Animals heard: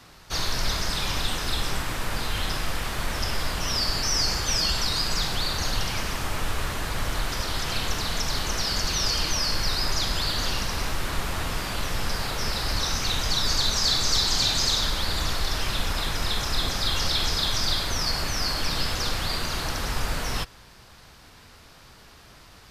Black-throated Blue Warbler, Blackburnian Warbler, Louisiana Waterthrush, Ovenbird, Red-eyed Vireo